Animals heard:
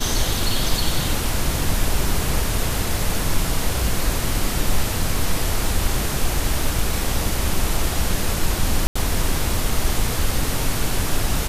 Black-throated Blue Warbler, Ovenbird